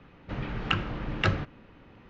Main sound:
valve